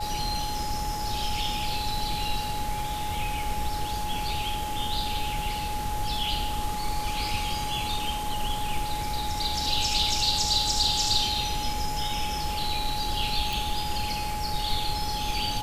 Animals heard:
Ovenbird, Red-eyed Vireo, Rose-breasted Grosbeak, Winter Wren